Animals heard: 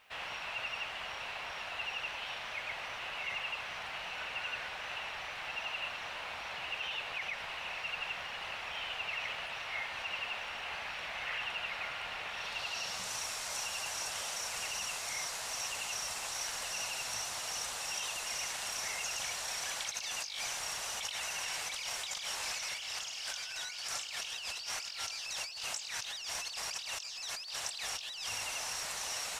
White-browed Sparrow-Weaver